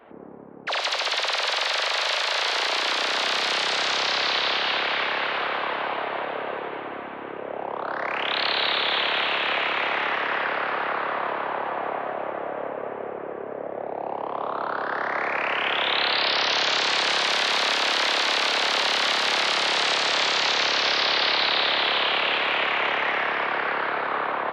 space psychedelic
SPACE, CRAZY, PSYCHEDELIC